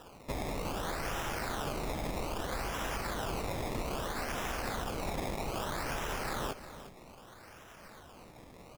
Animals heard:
Buff-throated Saltator, Rufous-capped Warbler